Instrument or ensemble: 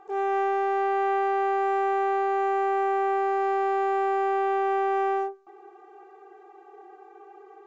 trombone